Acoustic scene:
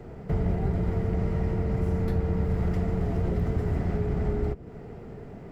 bus